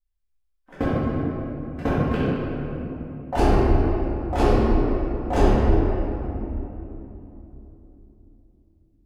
Vehicle Car Peugeot Bipper Door Open Close Mono
Opening (x3) and Closing (x3) Car Door - Peugeot Bipper.
Gear: Rode NTG4+.